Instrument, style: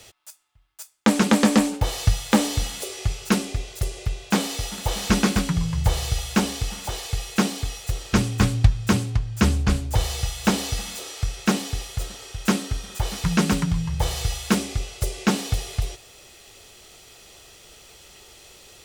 drum kit, rock